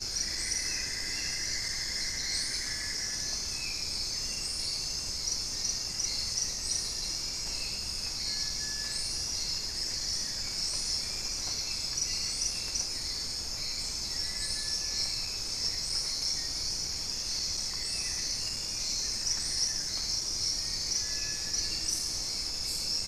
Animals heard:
Amazonian Barred-Woodcreeper, Black-faced Antthrush, Cinereous Tinamou, Cinnamon-throated Woodcreeper, unidentified bird